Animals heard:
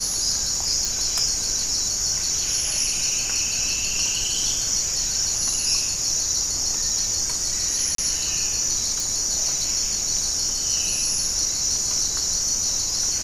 Amazonian Trogon, Black-faced Antthrush, Black-spotted Bare-eye, Buff-breasted Wren, Striped Woodcreeper, unidentified bird